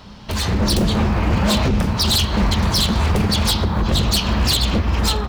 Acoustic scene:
park